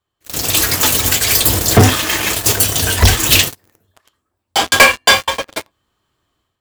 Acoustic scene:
kitchen